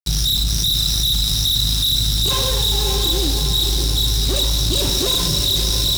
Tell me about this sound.
Crickets chirping and dog barking
Crickets chirp while a dog barks